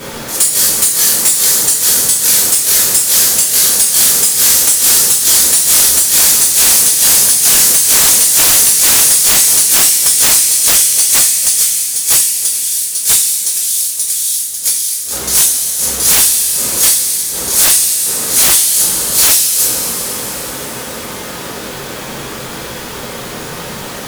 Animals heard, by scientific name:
Chorthippus mollis